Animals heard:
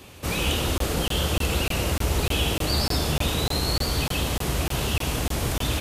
Eastern Wood pewee, Red-eyed Vireo, Scarlet Tanager